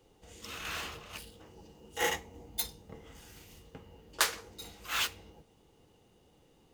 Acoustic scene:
kitchen